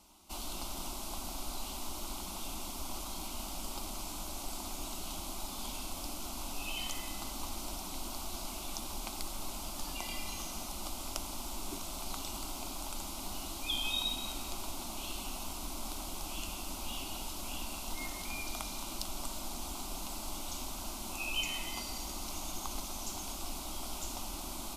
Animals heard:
Black-throated Green Warbler, Eastern Chipmunk, Great Crested Flycatcher, Red-eyed Vireo, Wood Thrush